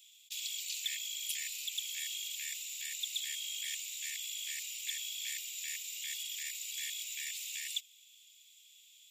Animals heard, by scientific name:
Neocurtilla hexadactyla